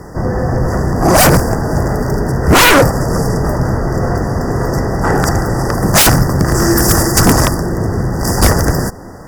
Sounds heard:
zipper (clothing), domestic sounds and home sounds